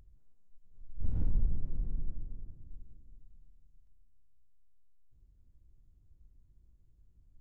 loud bassy rush of sound being sucked out of a room
whoosh, spooky, loud, creepy, woom, sound, weird, bass, dramatic, spacial, mystical, magic, scary